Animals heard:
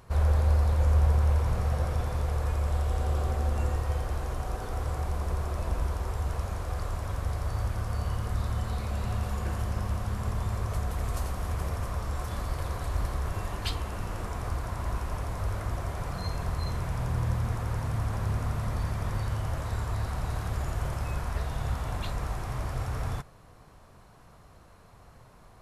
Blue Jay, Red-winged Blackbird, Song Sparrow